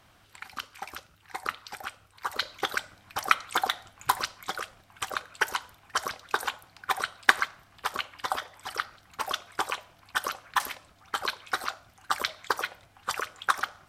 Dog - Drinking
A dog drinking some water in his bowl - interior recording - Mono.
Recorded in 2002
drinking, dog, drink